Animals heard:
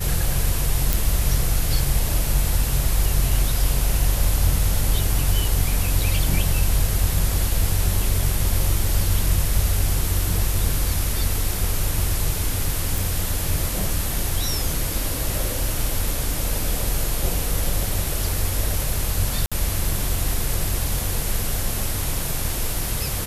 Erckel's Francolin, Hawaiian Hawk, Red-billed Leiothrix